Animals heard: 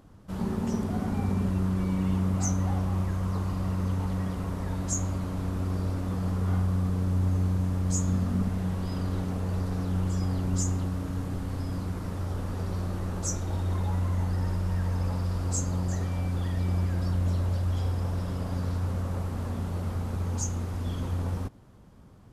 Rufous-capped Warbler